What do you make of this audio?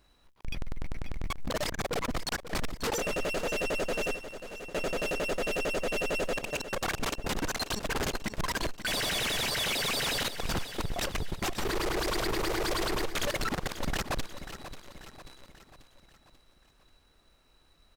Random Uncut Stuff
bending, circuit-bent, coleco, core, glitch, just-plain-mental, murderbreak